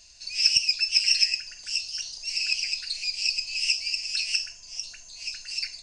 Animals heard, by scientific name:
Dendropsophus minutus, Dendropsophus nanus, Leptodactylus podicipinus